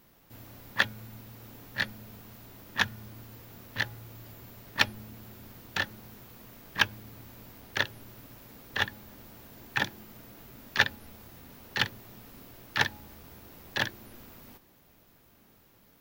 Timex analog office clock, rear perspective, more pronounced mechanical ticks with occasional second hand vibration
Recorded in mono 44.1/16 from an Earthworks SR69 into a Zoom H4n, trimmed with a bit of gain boost and a bit of noise filtering